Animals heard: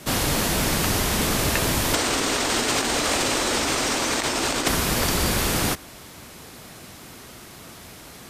Brown Creeper